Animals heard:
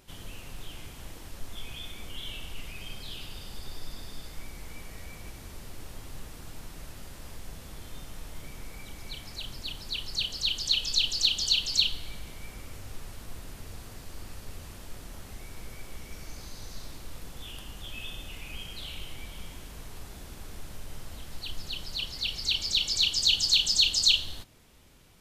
American Robin, Chestnut-sided Warbler, Ovenbird, Pine Warbler, Scarlet Tanager, Tufted Titmouse